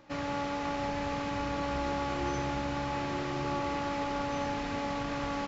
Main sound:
fan